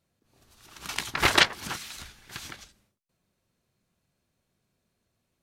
Turn over the book page 1
ambience, author, background, background-sound, book, cinematic, desk, dramatic, film, hollywood, horror, library, magazin, mood, movie, newspaper, office, page, paper, read, suspense, Turn-over-a-book-page